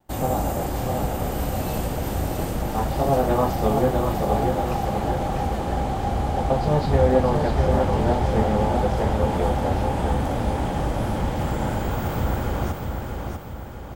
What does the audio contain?
Inside the Kehin-Tohoku Line Train bound for Omiya. The train passes through 2 or 3 stations. You can hear the train, doors, crowd, station sounds and announcements. Made with 2 microphones placed at 120 degree angle. HPF cuts off at about 20Hz.
kehin-tohoku, subway, ambience, background, train